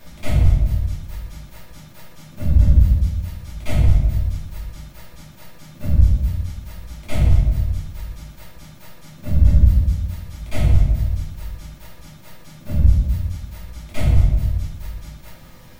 The Washing Machine [Drum Loop]
Drum loop that sounds like a washing machine or a dryer with heavy clothes in it!
beat, drum, loop, dryer, drums, percussion, washing-machine, bpm, drum-loop, laundry, rhythm